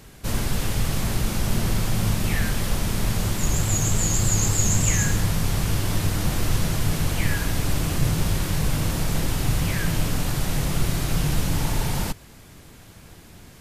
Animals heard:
Black-and-white Warbler, Black-throated Blue Warbler, Veery